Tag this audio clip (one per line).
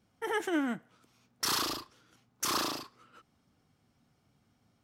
animal
horse
whiny
call